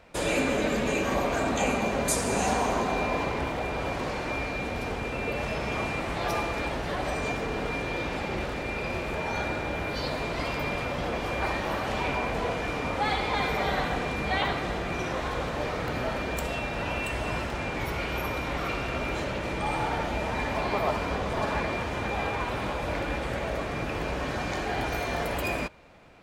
Paddington train station ambience
Ambient noise from Paddington train station, London. Featuring safety announcement, mask mandate announcement and train announcement. Recorded on iPhone 8. Edited with Audacity and ProTools
crowd, station, paddington, London, ambience, announcement, train, field-recording